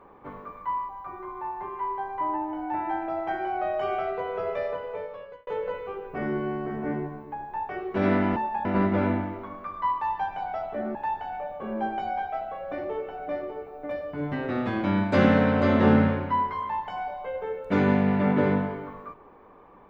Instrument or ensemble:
solo piano